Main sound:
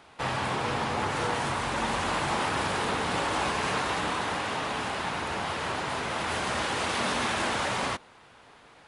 bus